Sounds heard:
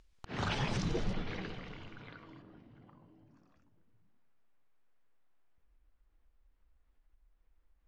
gurgling, water